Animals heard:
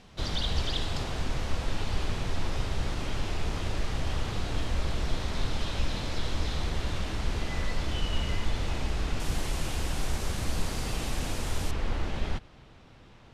Hermit Thrush, Ovenbird